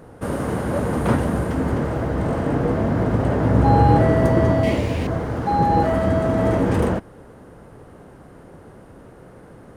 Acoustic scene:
bus